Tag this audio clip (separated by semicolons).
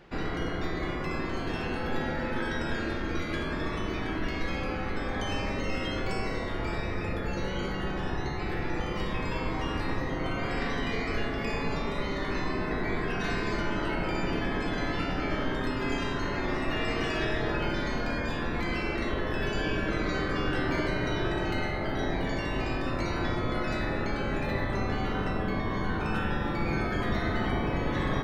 image-to-sound; terirsters; shimmer; random; rhodes; samples; sparkle; electric-piano; corsica-s